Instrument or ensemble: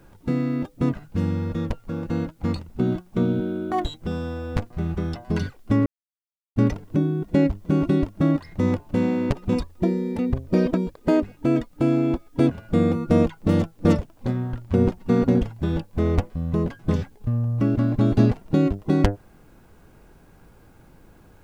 acoustic guitar